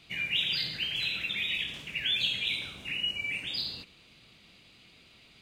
cr cloud forest 04
An ambient field recording in the Monteverde Cloud Forest Reserve. Lots of birds and rain and general cloud forest sounds. Recorded with a pair of AT4021 mics into a modified Marantz PMD661 and edited with Reason.
forest, nature